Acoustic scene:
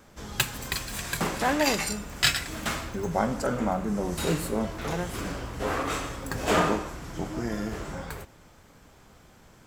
restaurant